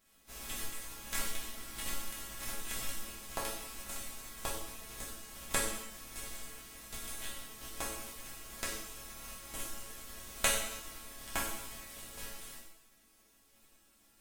paws on tile
simulated dog-paws padding